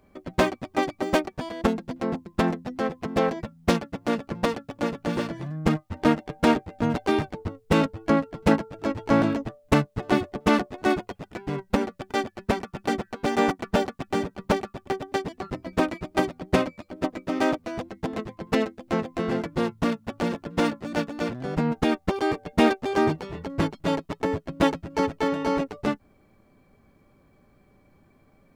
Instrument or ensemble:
acoustic guitar